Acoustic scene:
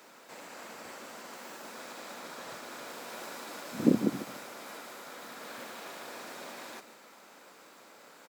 street